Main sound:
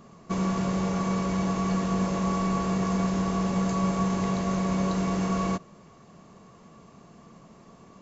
pump